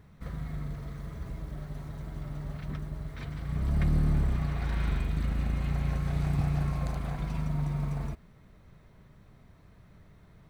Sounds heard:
car passing by, car, motor vehicle (road), vehicle